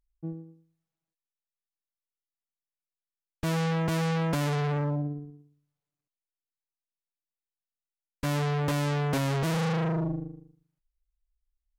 100 12 inch nails twang gut 01
melodic, 12, loop, free, inch, twang, gut, sound, nails, organic